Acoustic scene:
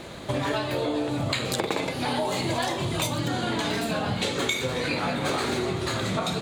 restaurant